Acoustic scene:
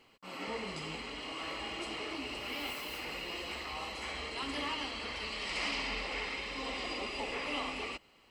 subway station